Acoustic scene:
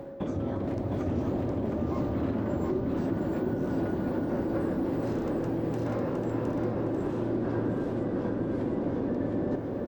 bus